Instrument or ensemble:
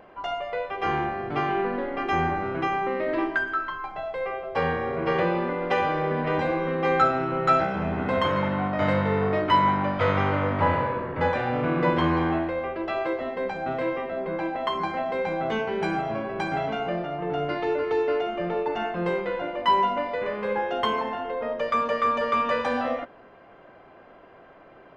solo piano